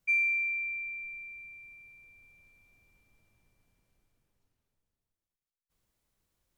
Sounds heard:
marimba and xylophone, mallet percussion, percussion, musical instrument, music